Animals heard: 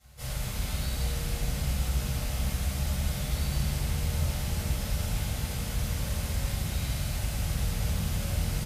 Hermit Thrush